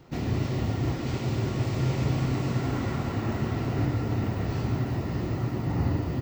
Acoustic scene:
elevator